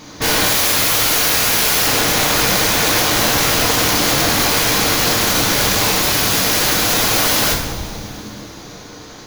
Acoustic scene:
park